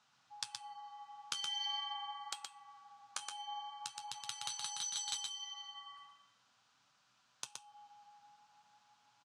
MR Glass and Fingers
Several plings on a glass with the finger and with a spoon, filled with water on different levels.
Nice for percussions.
hit, water, glass, finger